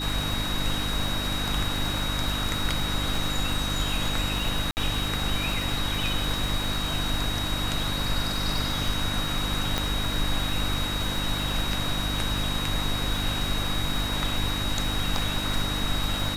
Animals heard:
American Robin, Black-throated Blue Warbler, Blackburnian Warbler